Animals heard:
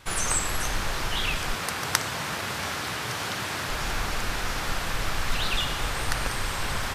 Blackburnian Warbler, Red-eyed Vireo, Unknown